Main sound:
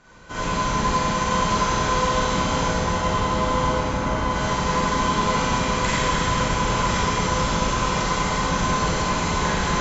pump